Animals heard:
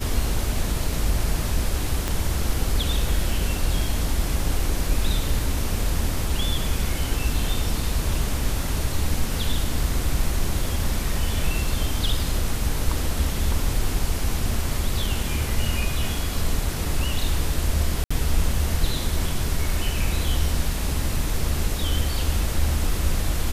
Blue-headed Vireo, Swainson's Thrush